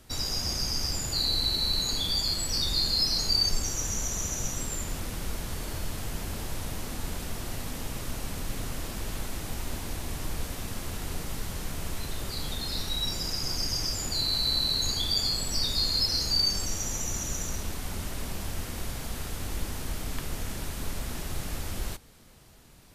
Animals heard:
Winter Wren